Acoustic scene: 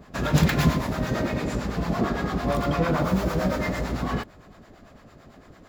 cafe